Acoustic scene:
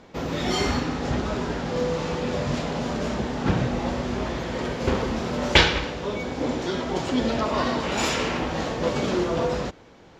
crowded indoor